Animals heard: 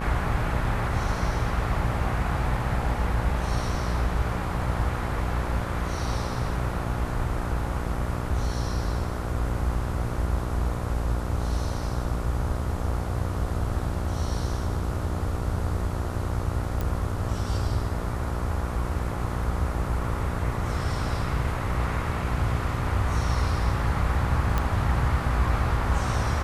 Gray Catbird